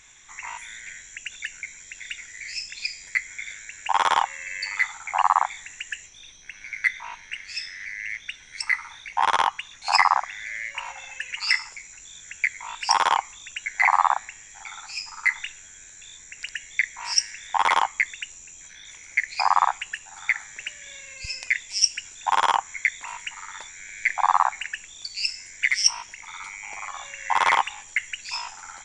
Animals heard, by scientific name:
Dendropsophus minutus, Dendropsophus nanus, Leptodactylus podicipinus, Phyllomedusa sauvagii, Physalaemus albonotatus, Pithecopus azureus, Scinax fuscovarius